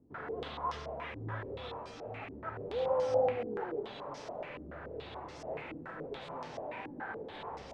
people waiting for symphony
Don Giovani as the orchestra warms up
auditorium, music, crowd, symphony, audience